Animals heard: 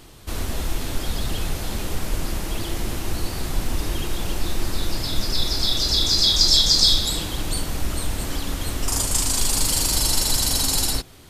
Ovenbird, Pine Warbler, Red Squirrel, Red-eyed Vireo